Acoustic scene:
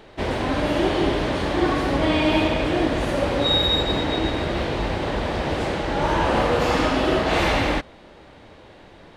subway station